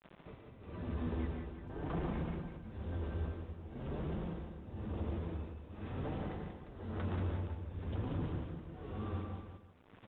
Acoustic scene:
car